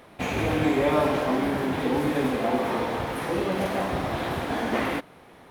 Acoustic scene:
subway station